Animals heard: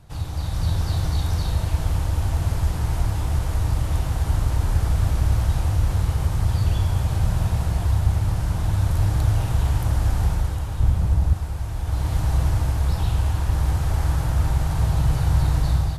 Ovenbird, Red-eyed Vireo